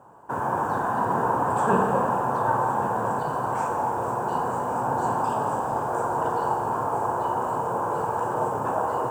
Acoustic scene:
residential area